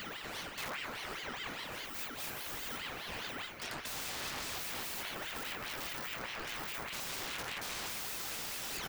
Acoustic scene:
elevator